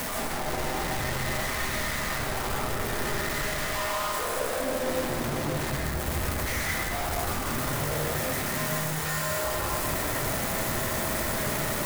bas gdwl hit
quiet lowercase sound